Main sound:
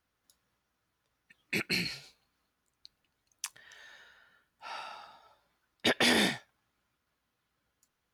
throat clearing